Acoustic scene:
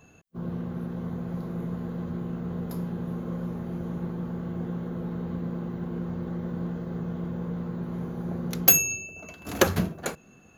kitchen